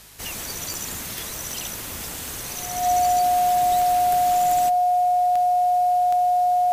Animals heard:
Quailfinch